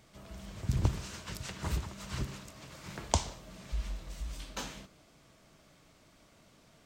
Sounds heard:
light switch